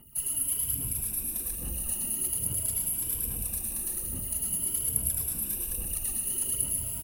Grillen und Geräusche am Abend
a good record of some crickets in a very calm environment
ambiance, crickets, field-recording, insects, nature, night, Pyrenees, summer